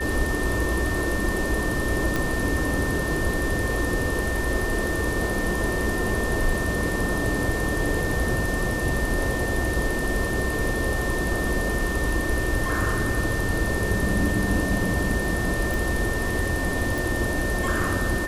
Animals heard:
Red-bellied Woodpecker